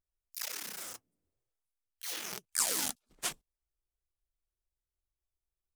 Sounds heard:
packing tape and duct tape, domestic sounds and home sounds